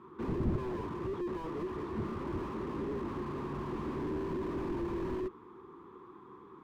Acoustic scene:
residential area